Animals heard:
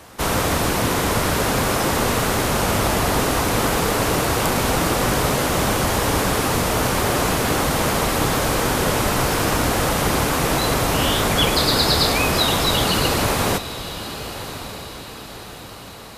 Fox Sparrow